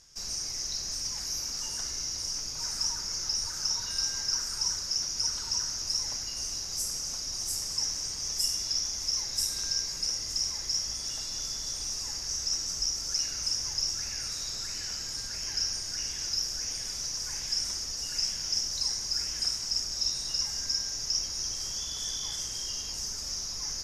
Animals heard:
Barred Forest-Falcon, Hauxwell's Thrush, Screaming Piha, Thrush-like Wren